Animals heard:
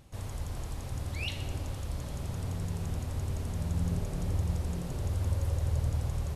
Great Crested Flycatcher